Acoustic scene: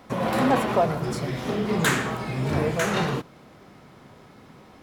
crowded indoor